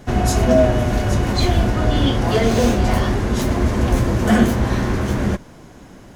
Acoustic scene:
subway